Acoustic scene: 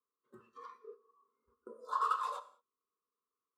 restroom